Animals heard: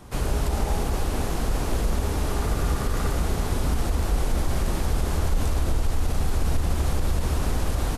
unidentified bird